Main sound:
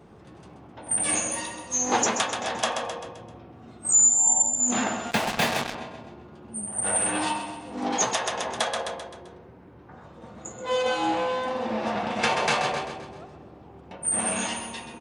cow moo